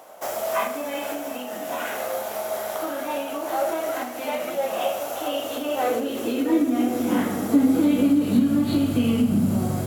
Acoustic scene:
subway station